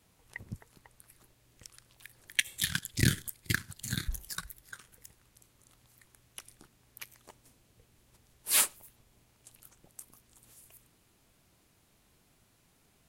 Dog Chewing Snack
Sound of my dog happilly chewing a snack.